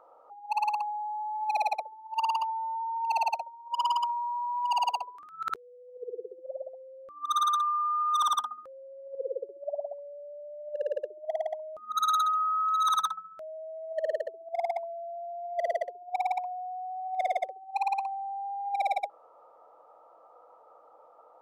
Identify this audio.
The second song is a whistle by introducing a whistle in a mono range. It join a height's progressive variation with a wahwah effect and a repeat. Then i tried to take some elevation by inserting the higher sound pieces where the sinusoidal sound variation was less variating.
This song aims to recreate the whistles of Aliens's Guns like in B Movies.